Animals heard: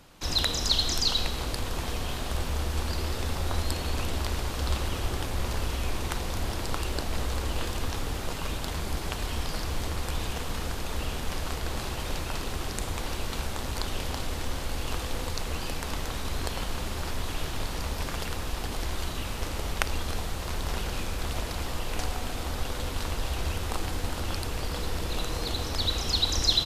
Eastern Wood pewee, Ovenbird